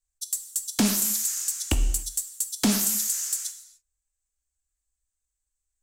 Dubstep Break
This is a beat I made using a custom bassdrum synth and then taking one of my snares and super saturating it but avoiding clipping. The idea was a brick of 200hz at 0db that start from sine and goes all the way to square in an attempt to kind of "cheat" dynamics. This sounds very dull alone but very punchy with some bass and synths going on. Give it a try!
break, sample